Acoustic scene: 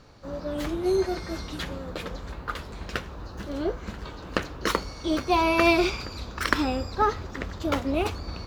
park